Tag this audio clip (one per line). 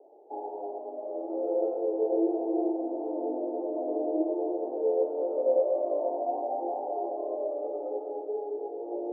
sample
Fm
orchestral
dramatic
Strings
movie
vibrant
F6
violin
theme
C7
ambience
film
cinematic
Fmaj7
loop
atmosphere
C6
Cmaj7
string-ensemble
slow
instrumental
Cm
warm
classical
music
F7
intro
orchestra